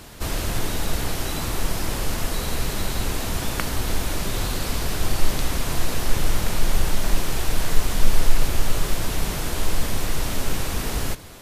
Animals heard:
Black-throated Blue Warbler, Winter Wren